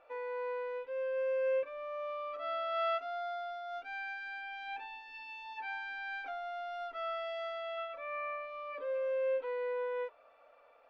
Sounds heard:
bowed string instrument, musical instrument, music